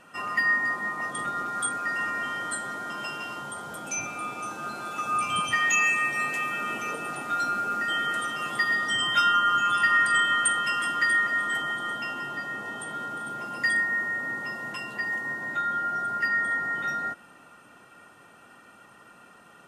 7-11-14 Wind Chimes
Late summer day breeze blowing through redwood trees with birds and wind chimes.
California, Chimes, Day, Trees, Wind, Windy